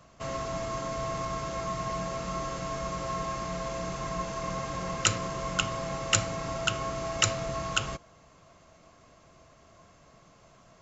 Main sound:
valve